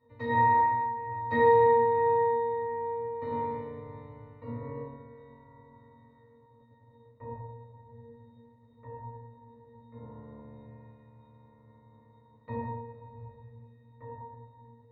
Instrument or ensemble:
solo piano